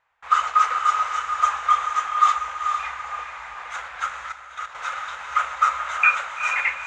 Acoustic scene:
restroom